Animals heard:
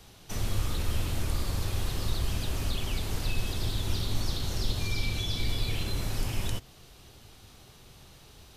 Eastern Wood pewee, Hermit Thrush, Ovenbird, Red-eyed Vireo